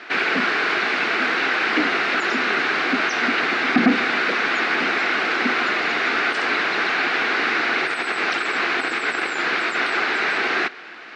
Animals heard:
Mouse-colored Penduline-Tit